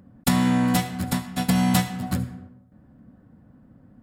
Rhythmguitar Bmaj P103
Pure rhythmguitar acid-loop at 120 BPM
120-bpm, loop, guitar, rhythmguitar, acid, rhythm